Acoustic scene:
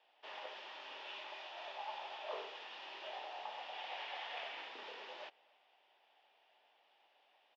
restroom